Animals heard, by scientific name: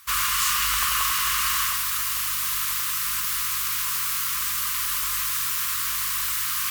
Poecilimon nobilis